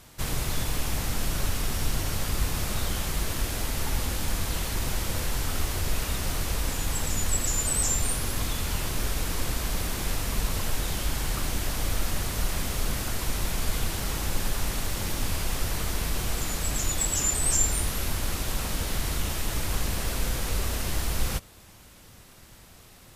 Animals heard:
Black-throated Green Warbler, Blackburnian Warbler